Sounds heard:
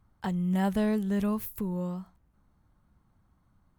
female speech and woman speaking, speech, human voice